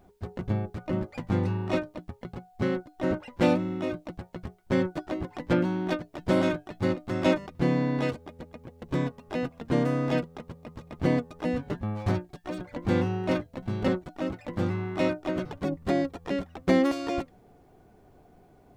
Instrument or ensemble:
acoustic guitar